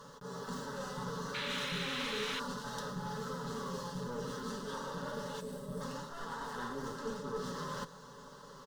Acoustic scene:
cafe